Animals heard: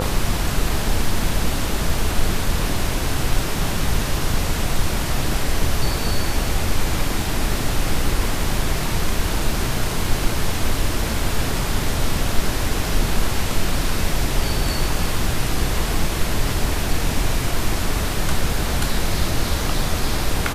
Black-capped Chickadee, Ovenbird